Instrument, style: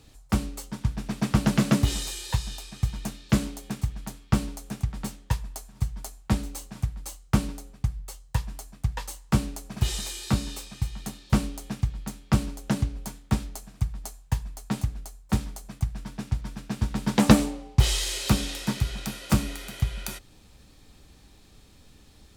drum kit, dance